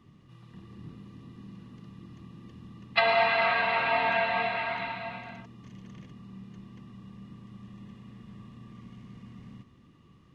CR InteriorMacPro
Mac Pro starting up, running, and shutting down - interior perspective.
fan, clicks, start